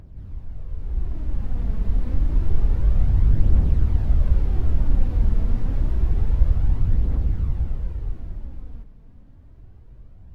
Bigwave to shallow 10 sec
A 10 second 'dark' wave sound, variation from approx 10 to 100 % volume, formed using Audacity. I wanted a more bass oriented type of sound, so I had to mess about a bit. This was initially brown noise, to which I applied the Equalizing curve 'RCA Victor 1947', then Normalized with a maximum amplitude of -1.0 dB
wind-noise-dark, rumble, artificial-wave, noise, electronic-wave, wave, relaxation, effects